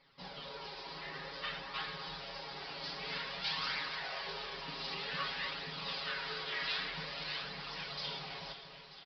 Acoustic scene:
restroom